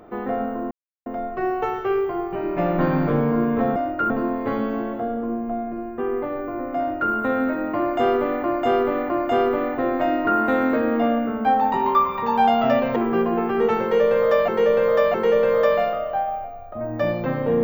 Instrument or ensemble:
solo piano